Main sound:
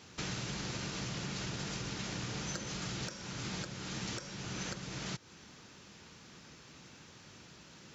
valve